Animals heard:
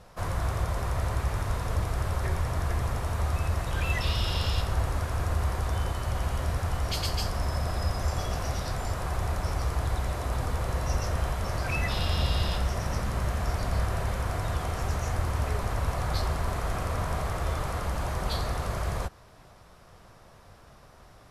Red-winged Blackbird, Song Sparrow